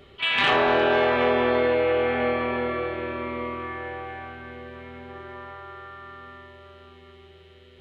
twangy electric guitar 2.16-2.20
guitar clean electric
electric, twangy